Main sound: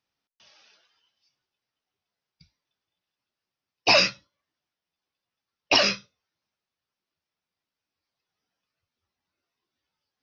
cough